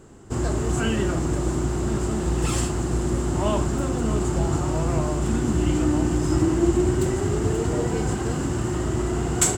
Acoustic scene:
subway